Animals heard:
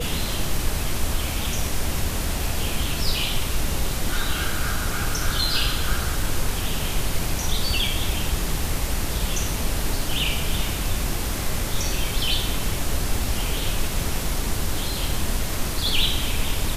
American Crow, Red-eyed Vireo